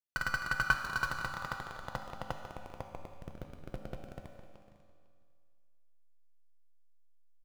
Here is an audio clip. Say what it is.
Electro stone 1
sounddesign, Noise, Futuristic-Machines, sound, Stone, strange, Mechanical, effect, Electronic, Spacecraft, design, freaky, loop, sfx, lo-fi, sci-fi, digital, abstract, peb, sound-design, Alien, fx, UFO, Futuristic, soundeffect, future, weird, electric, Space